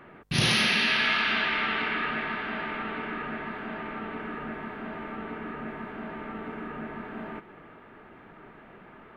industrial cymbal01
cymbal, industrial